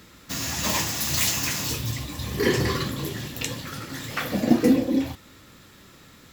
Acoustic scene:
restroom